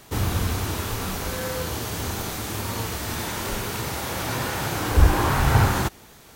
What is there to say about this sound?
Top of Hangman's Hill in Malvern HIlls, summer
Recorded for World Listening Day 2014 on 18 July in the early afternoon.
Recorded with Rode NT4 and Sennheiser MKH416 through Sound Devices 442 into Tascam DR-40. Additional processing in Sound Forge.
The NT4 had quite a lot of top end hiss that I didn't really notice until too late.
countryside, field-recording, hill, insects, malvern, nature